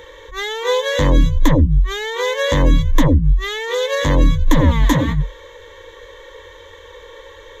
Gravity Drop
pad, synth